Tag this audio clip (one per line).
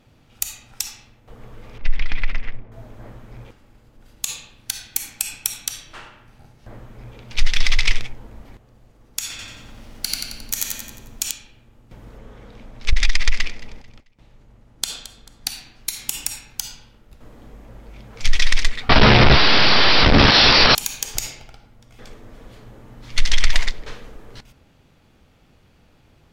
ghibli
apricot
japanese
spirit
nuts
youkai
kodama
kami